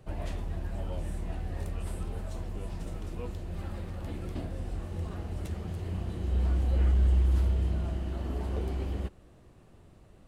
Ferry to Alcatraz
This is the sound of a ferry ride to Alcatraz Island, including the entire boat announcement played during the trip.
alcatraz, field-recording, san-francisco-bay, boat, ferry, tourists